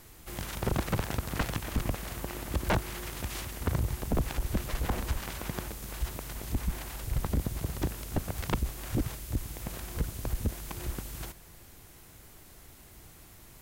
tape way 3rd
I took a magnet and attempted to erase the recording, and then crumpled the tape a lot. The end. See other ‘tape way’ sounds in this pack.
cassette, lo-fi, noise, silence, tape